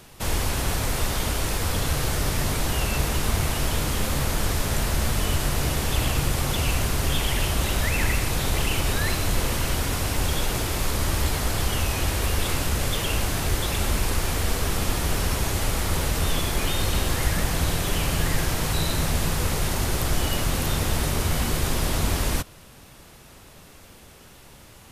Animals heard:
Black-headed Grosbeak, Hermit Thrush, Western Tanager